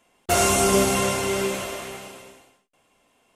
Magical Hit
Intense sudden light, its has positive magic vibes ...is the sound you would put when u get a correct answer in a contest or something like that...it also feel like when u get an idea. its base are metalic and glass-breaking sound effects, put them in Reaper and playin with a lot of mEQ's and synth filters
correct, energy, light, magic, magical, positive, powerful, spell